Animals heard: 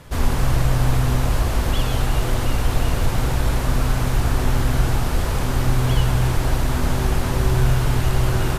Tufted Titmouse, Yellow-bellied Sapsucker